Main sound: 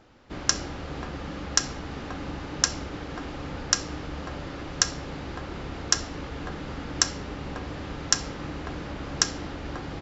valve